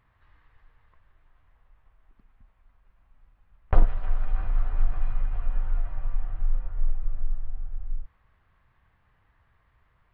Thumps, Clangs and Booms - in space!
A series of different thumps, clangs and booms with a huge reverb. These are good for big, spacial scenes, contrasty cuts, dark themes, horror / suspense.
Live recording processed in Logic.
This is because it has been used (in its entirety!) on the ending of the song "Aliena" by a Italian band called Bioscrape. While that is totally cool and I'm kinda honored, I didn't have in mind that this would render all use of any part of the sound effect in all future and - I guess - all previous audiovisual productions illegal, both by myself and everyone else.
I guess that's the price you pay for giving things away for free.
so let's see. If it doesn't work, I will upload a modified version of this sound that hopefully will trick Content ID.
big, boom, clang, compact, concrete, creepy, dark, dense, echo, enormous, evil, gigantic, hollow, huge, impact, long, metal, metallic, open, space, struck, thick, thump, unearthly